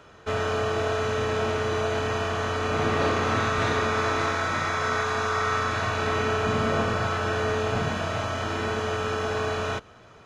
Machine Hum Dirty
The sound of a machine humming as a background sound. This version is not processed with EQ resulting in a more 'gritty' and 'dirty' sound.
dirty, fridge, hum, machine, refrigerator